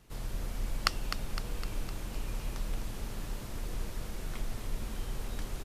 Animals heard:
American Robin, Hermit Thrush